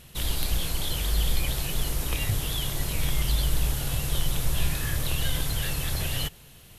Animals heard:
Erckel's Francolin, Eurasian Skylark, Hawaii Amakihi